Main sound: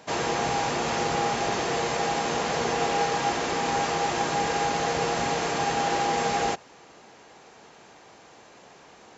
fan